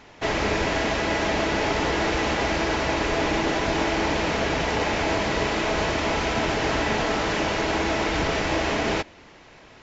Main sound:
fan